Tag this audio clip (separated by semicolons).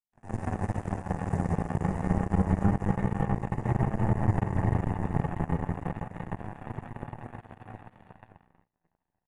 anxious; creepy; drama; ghost; haunted; horror; nightmare; scary; spooky; suspense; terrifying; terror; weird